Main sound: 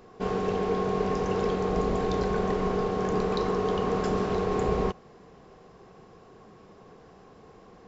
pump